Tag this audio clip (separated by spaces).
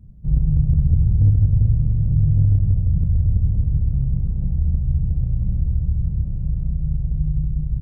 ambiance filmscore film low score design bass spaceship ufo synth synthesizer space dark boom sci-fi cinematic big frequency boomer